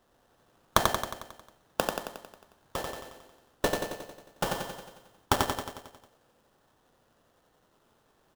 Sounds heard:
glass